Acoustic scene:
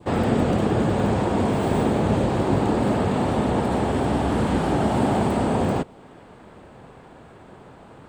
street